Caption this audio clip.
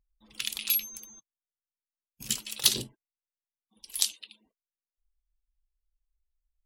picking up keys from a table
car-keys, keys, OWI, pick-up, table